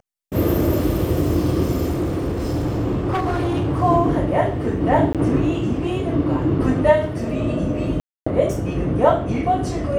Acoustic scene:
subway